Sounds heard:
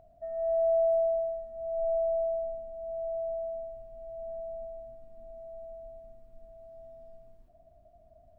chink and clink, glass